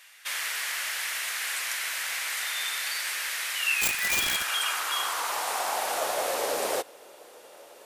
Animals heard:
Hermit Thrush